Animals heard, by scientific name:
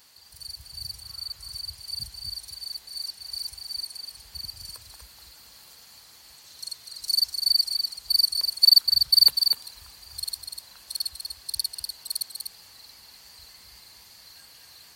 Gryllus campestris